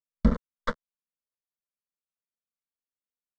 Door Opening
open, doors, wooden, opening, door